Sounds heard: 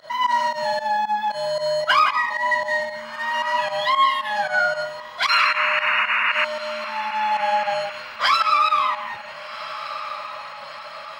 alarm, dog, domestic animals and pets, animal